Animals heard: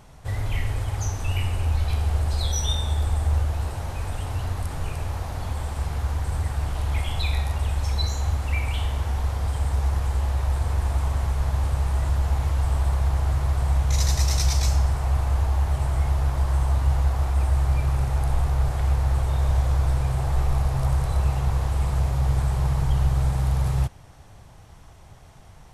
Gray Catbird